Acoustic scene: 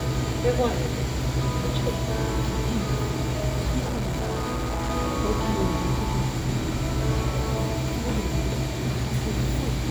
cafe